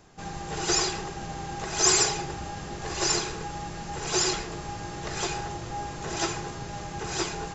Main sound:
slide rail